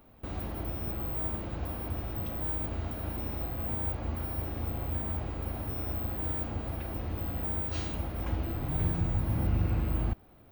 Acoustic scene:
bus